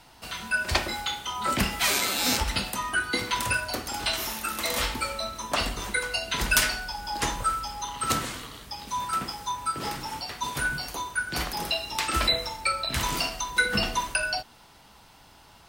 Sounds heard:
footsteps, phone ringing